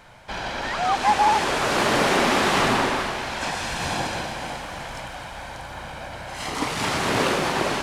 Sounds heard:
ocean, water